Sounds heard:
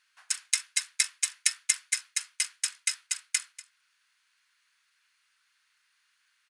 clock, mechanisms